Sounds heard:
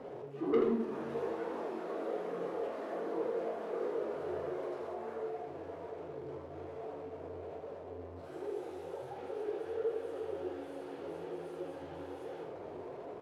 running water, toilet flushing